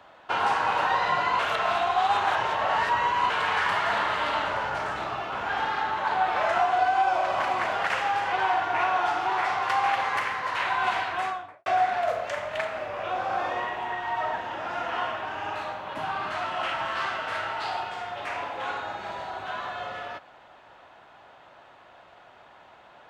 20100711.worldcup.08.goal
people shouting as Spain scores during the 2010 FIFA World Cup final (Spain-Netherlands). Sennheiser MKH60 + MKH30 into Shure FP24 preamp, Olympus LS10 recorder
competition, fans, field-recording, football, game, goal, match, shouting, soccer, spanish, sport, voice, world-cup